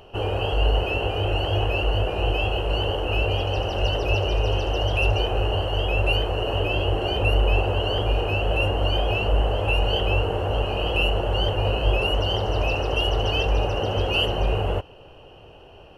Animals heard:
Swamp Sparrow